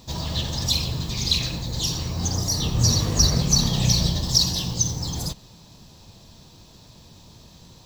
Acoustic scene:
residential area